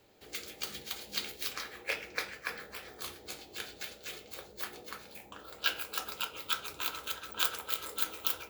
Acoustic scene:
restroom